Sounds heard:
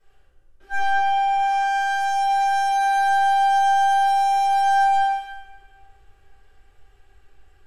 wind instrument and woodwind instrument, musical instrument, music